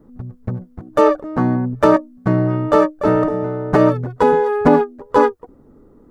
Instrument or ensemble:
acoustic guitar